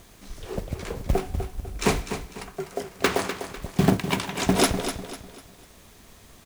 Rummaging through objects in distance